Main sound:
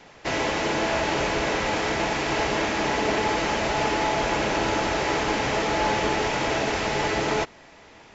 fan